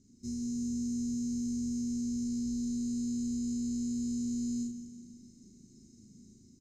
neon tube fluorescent light hum cu2 wider
fluorescent, light